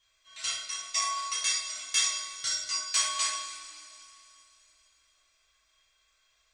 Machine loop 17
Various loops from a range of office, factory and industrial machinery. Useful background SFX loops